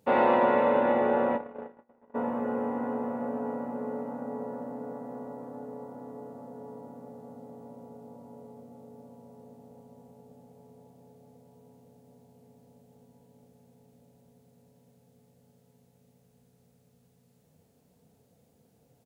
AutoHarp Chord Sweep All 01
Using my fingers, I did a sweep up the chromatic scale on this autoharp. Gives a classic creepy sound. Recorded with an Aphex 207D and a Neumann TLM 103.
All, AutoHarp, Chord, Chromatic, Classic, Creepy, Hit, Horror, Instrument, Musical, Notes, Scale, Scare, Scary, SFX, Strings, Suspense, Sweep, Up